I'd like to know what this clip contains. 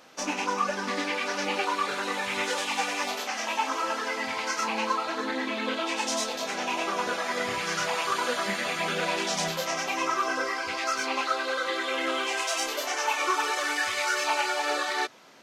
This riff was highly influenced by the Trance_coder_6 and Trance_coder_7 files uploaded by Zin. I like the sound and feeling in his files so i elaborated a little and came up with this pad and arp. enjoy.
150-bpm, progression, pad, trance, techno, synth, sequence, phase, drum, bassline, beat, distorted, hard, melody, drumloop, bass, flange